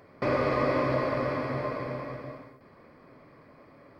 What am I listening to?
ah sound, downshifted